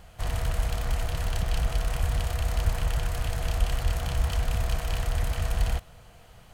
old ventilator at home.
device: zoom h2